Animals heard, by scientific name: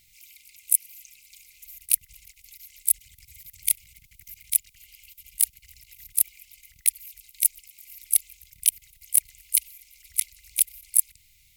Decticus verrucivorus